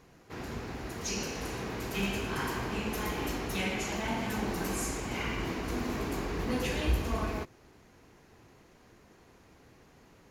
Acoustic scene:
subway station